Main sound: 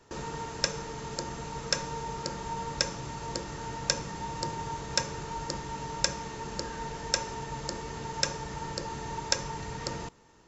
valve